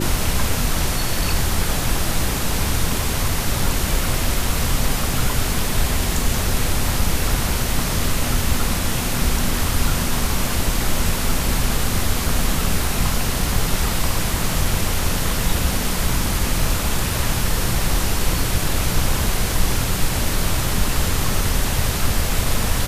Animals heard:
Black-throated Green Warbler